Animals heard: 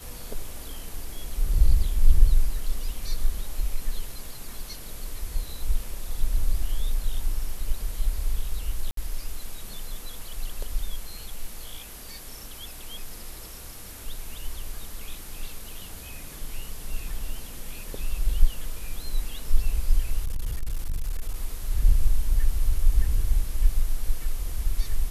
Erckel's Francolin, Eurasian Skylark, Hawaii Amakihi, Red-billed Leiothrix